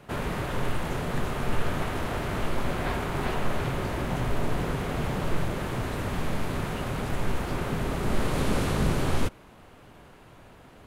Recorded a stormy night in winter
Mic: Zoom H4n Internal Mic
ambiance, ambience, ambient, atmosphere, field-recording, forest, gale, nature, night, rain, spooky, squall, storm, Stormy, tempest, thunder, thunderstorm, trees, turbulence, weather, wind